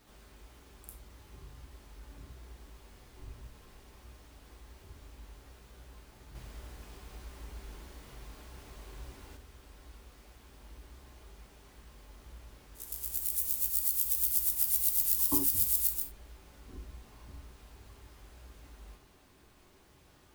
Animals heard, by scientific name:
Chorthippus corsicus